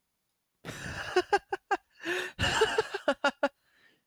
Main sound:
laughter